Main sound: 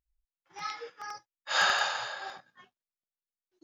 sigh